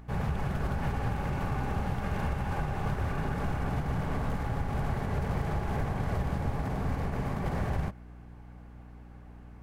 Car Strong Wind Noise
Recorded with a Sony digital voice recorder, model ICDUX560.
blow, blowing, car, gusting, intense, loud, strong, travel, vehicle, wind